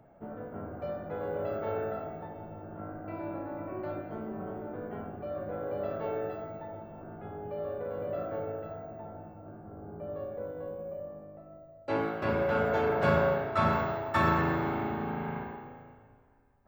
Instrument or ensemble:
solo piano